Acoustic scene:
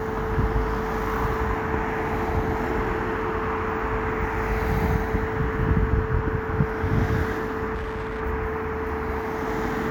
street